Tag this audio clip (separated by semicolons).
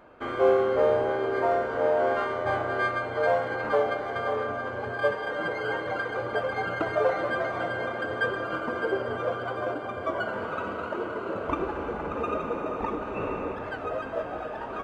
soundscape; synthesized; metallic; abstract; resonant; Alchemy